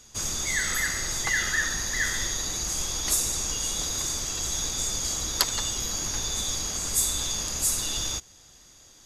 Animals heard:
Buff-throated Woodcreeper